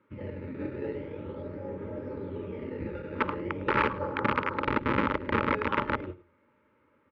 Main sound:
speech